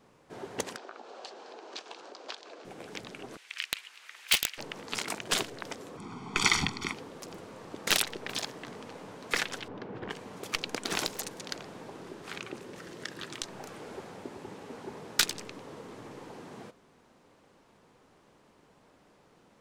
Rock walking river
Recorded at Eagle Creek trail on Tascam HDP2 using a Sterling Audio ST31 microphone.
field-recording, Nature, oregon, stream, waterfall